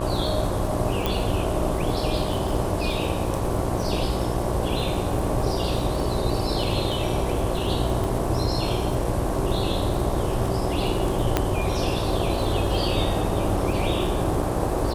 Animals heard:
Red-eyed Vireo, Veery